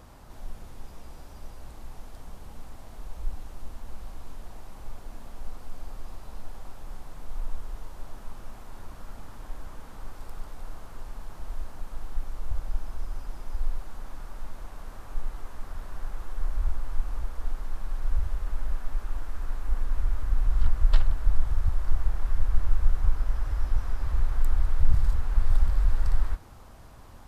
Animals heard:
Yellow-rumped Warbler